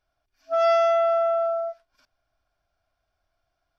Clarinet - E5 - bad-attack-multiphonic
Part of the Good-sounds dataset of monophonic instrumental sounds.
instrument::clarinet
note::E
octave::5
midi note::64
good-sounds-id::3369
Intentionally played as an example of bad-attack-multiphonic
clarinet, E5, good-sounds, multisample, neumann-U87, single-note